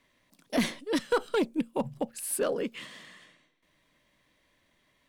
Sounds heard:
giggle, laughter, human voice